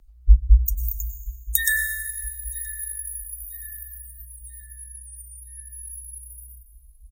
Fluorescent lamps switched on in a medium sized room. Nice clicks and very high pitched squeak as they're coming to life.
switched-on, fluorescent-lamp, light, switch, high-pitched